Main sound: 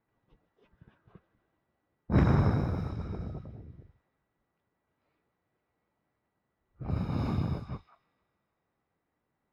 sigh